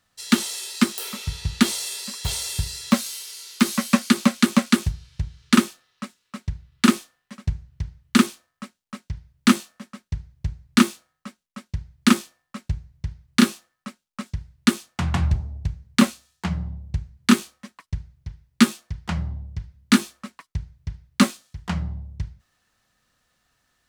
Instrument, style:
drum kit, funk